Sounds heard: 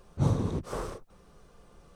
breathing, respiratory sounds